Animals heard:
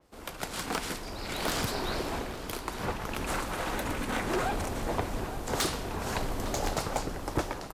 Common Yellowthroat